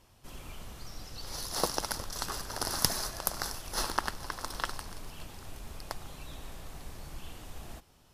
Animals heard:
Chestnut-sided Warbler, Red-eyed Vireo